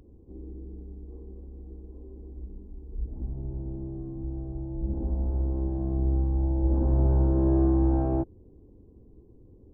A deep bass drone made with an guitar and some effects.
Gives a creepy feeling. Enjoy.
Recording, Movie, Ambient, SFX, Deep, Horror, Effect, Aliens, Pitching, Cinematic, Bass, Hum, FX, Drone, Creepy, Sci-fi